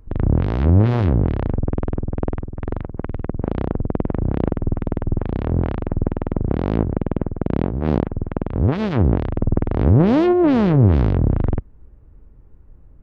Wobbly synthetic effect
A synthesized wobbly effect sound. Can be useful as an effect for various media productions.